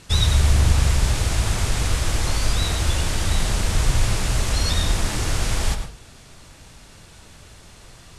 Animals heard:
Hawaii Amakihi